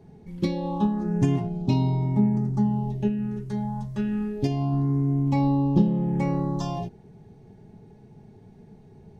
This is one of the first songs I learned on classical guitar. Thanks. :^)
Classical, Fernando, Guitar, Sor